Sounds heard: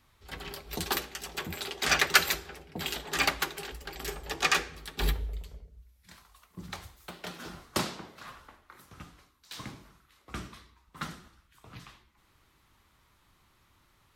door open close, footsteps, keychain